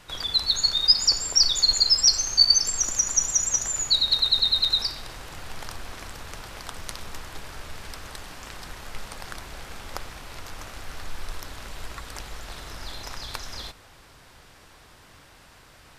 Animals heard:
Ovenbird, Winter Wren